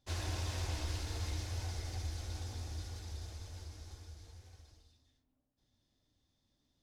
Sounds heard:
idling, engine starting, car, motor vehicle (road), vehicle, engine